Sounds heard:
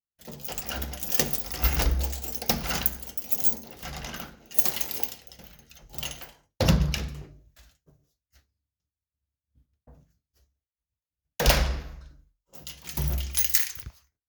door open close, keychain